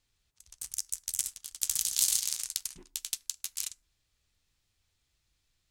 Glass marbles being poured back and forth from one hand to another. Grainy, glassy sound. Close miked with Rode NT-5s in X-Y configuration. Trimmed, DC removed, and normalized to -6 dB.